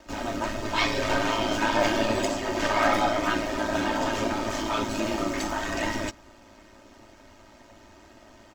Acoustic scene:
crowded indoor